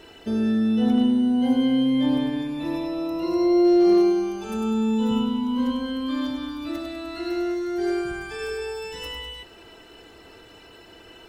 ChurchNoise OrganPractice01 Mono 16bit
Organist practicing 01